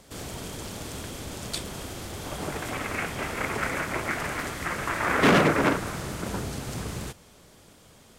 large-storm-merged
This clip was made because I was looking for a strong thunderstorm sound effect for a school play.
(I could be wrong of course!)
Hope this helps someone looking for a long, strong storm with high winds, loud rain, and many thunderbolts! (the thunderbolts are duplicated throughout the file; the original file contained a much more natural and less angry storm)
compilation, hurricane, loud, mix, rain, roaring, storm, thunder, wind